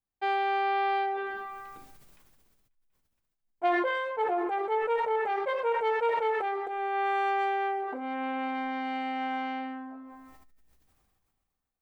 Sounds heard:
brass instrument, musical instrument, music